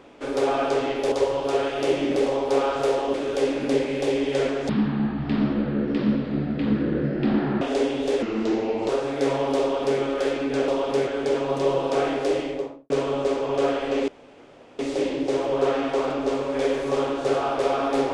Recorded in Osaka Shitennoji Temple, 19.07.2013. All monks sing together in a rhythmic way accompanied by mokugyo strokes on each syllabe. Recorded with internal mics of Sony PCM-M10.